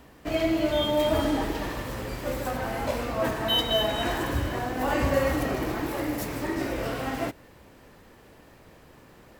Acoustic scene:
subway station